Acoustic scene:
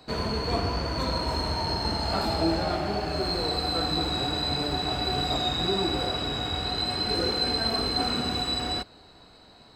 subway station